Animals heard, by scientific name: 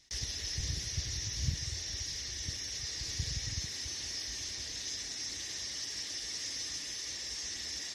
Thopha saccata